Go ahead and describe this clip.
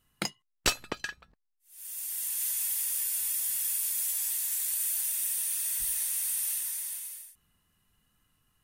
Dropping a smoke bomb on the ground
Mixed together from these three sounds:
grenade, smoke-bomb, smoke, bomb, knockout-gas, leak, smoke-grenade